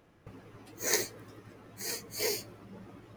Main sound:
sniff